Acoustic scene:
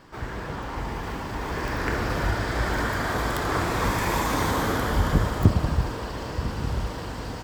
street